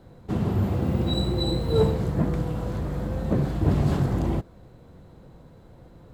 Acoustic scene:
bus